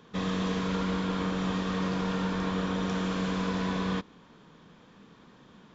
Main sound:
pump